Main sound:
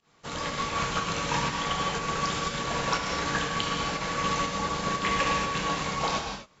pump